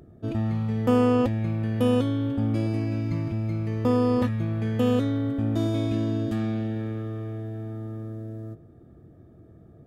Acoustic A Major picking 80bpm
Taylor acoustic guitar direct to desk.
picking, 80bpm, finger, major, a, acoustic